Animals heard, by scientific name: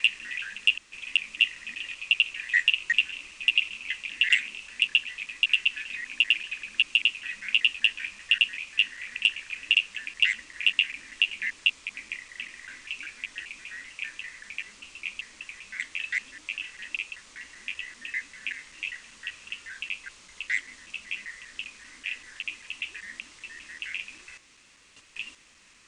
Boana bischoffi, Leptodactylus latrans, Sphaenorhynchus surdus